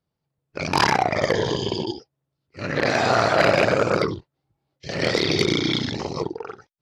monster-snarl-5
Yet more monster snarls!
animal, beast, creature, growl, hound, monster, snarl